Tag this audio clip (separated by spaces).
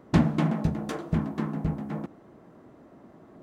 drum loop